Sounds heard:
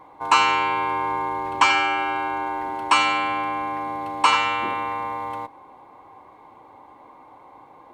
clock, mechanisms